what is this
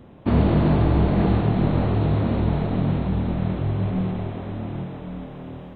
A triggering sound best suited for puzzle completion or soft jump scares. Made/Generated in Audacity
audacity, boom, cinematic, creepy, fear, ghast, ghost, haunted, horror, oh-no, phantom, scare, scary, something, spooky, sudden, suspense, terrifying, terror, thrill, went, wrong